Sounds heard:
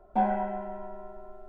gong, percussion, musical instrument, music